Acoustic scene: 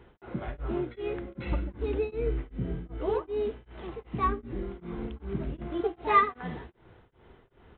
restaurant